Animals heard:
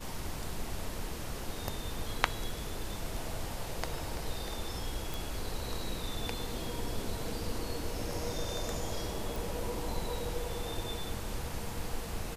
Black-capped Chickadee, Northern Parula, Winter Wren